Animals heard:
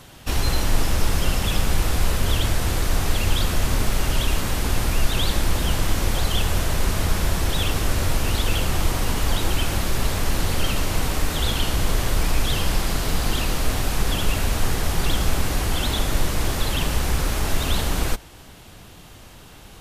Red-eyed Vireo, Winter Wren